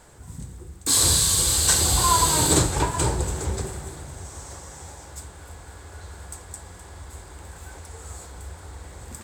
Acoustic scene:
subway